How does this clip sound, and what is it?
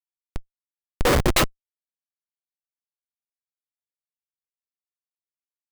Moving objects and crash
chaotic, clatter, crash, objects